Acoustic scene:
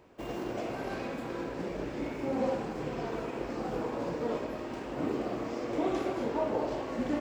crowded indoor